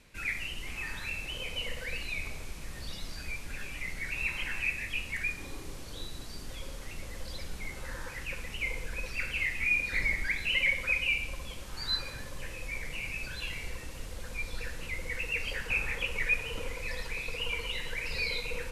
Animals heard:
Hawaii Akepa, Hawaii Creeper, Red-billed Leiothrix